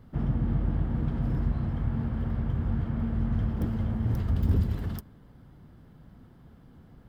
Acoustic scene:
bus